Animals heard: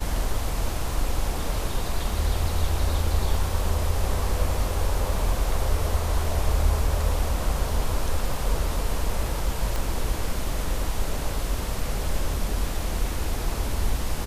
Ovenbird